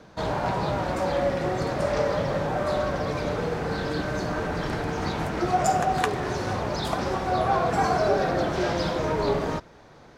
city skyline distant mosque call to prayer +traffic, kids, and sheep on roof nearby Dakar, Senegal, Africa
city, mosque, Senegal, Africa, skyline, call, distant, prayer